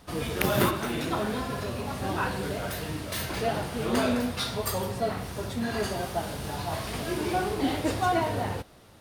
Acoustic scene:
restaurant